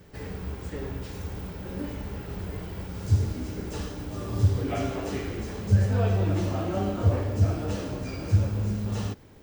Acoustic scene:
cafe